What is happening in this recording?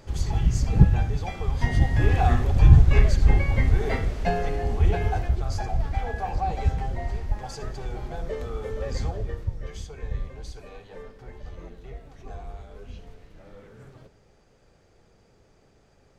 streets of montpellier 001
"field recording" at Montpellier
field-recording, street, montpellier